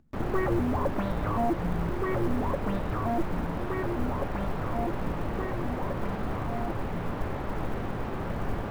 DemonSequence VCO SteinerFilter1
Dirty resonant varied sequence of a single VCO pulse tone through a Steiner low pass filter. The sequence is generated by a custom arduino based sequencer which generates pseudo-random control voltages and triggers. It's quite delightful.